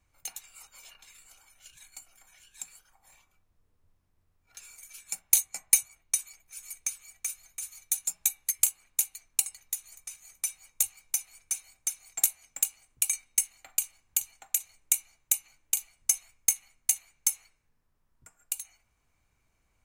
MOVEMisc stirring dry cup. TAS H6
Recorded with a Zoom H6 and Stereo Capsule. stirring a cup with no water in it and using a metal teaspoon.
cup, spoon